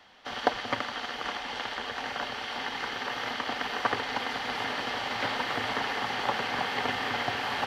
Water boiling in a kettle
The sound of water heating up and boiling in a kettle
kettle, water, liquid, boiling, bubbling, bubbles, boiling-water